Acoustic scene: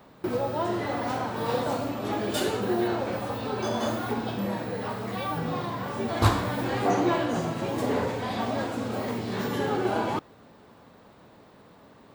crowded indoor